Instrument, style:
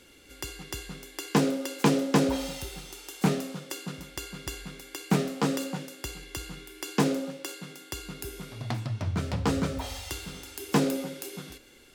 drum kit, afrocuban